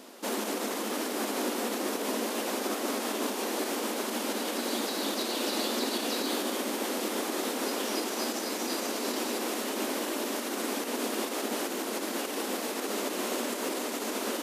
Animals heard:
Nashville Warbler, Ovenbird